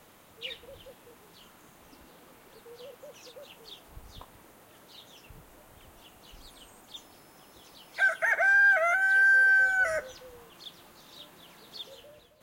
Chickens in Tarkastad
Classic Chicken crow in the small town of Tarkastad, Eastern Cape, South Africa.
Some other birds chirping inbetween!